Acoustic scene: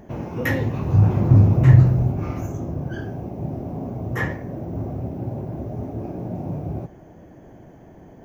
elevator